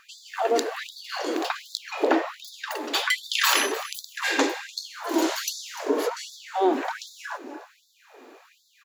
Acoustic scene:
restaurant